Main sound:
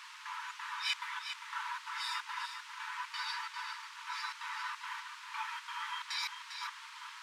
sigh